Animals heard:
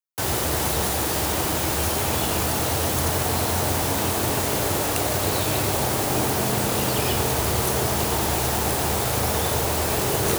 Red-eyed Vireo